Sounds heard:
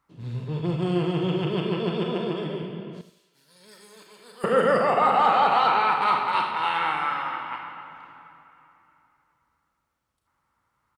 laughter, human voice